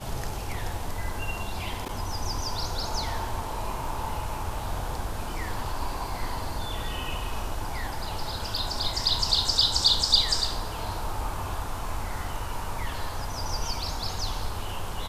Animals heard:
Chestnut-sided Warbler, Ovenbird, Pine Warbler, Scarlet Tanager, Veery, Wood Thrush